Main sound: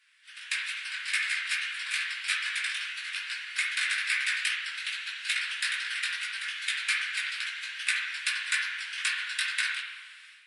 fire